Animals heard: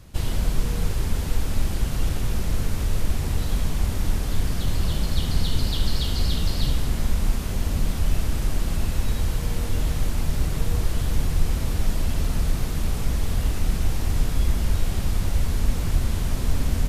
Hermit Thrush, Ovenbird, Yellow-bellied Flycatcher